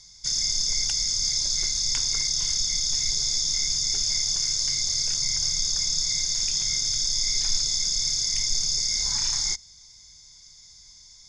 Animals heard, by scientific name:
Boana albopunctata